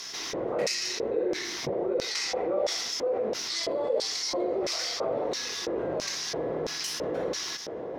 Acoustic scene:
cafe